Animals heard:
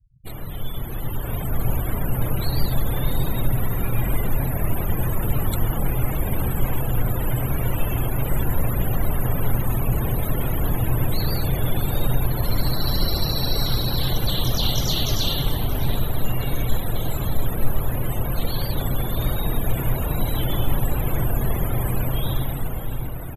Eastern Wood pewee, Ovenbird, Pine Warbler, Red-eyed Vireo, Wood Thrush